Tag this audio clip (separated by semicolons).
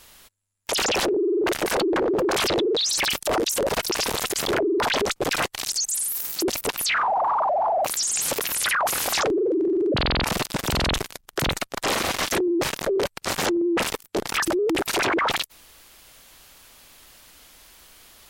MC-202; Roland; error; glitchy; Analogue; 202